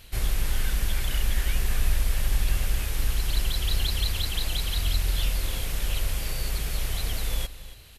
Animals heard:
Eurasian Skylark, Hawaii Amakihi